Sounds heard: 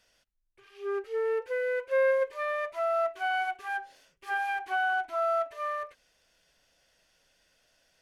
wind instrument and woodwind instrument, musical instrument, music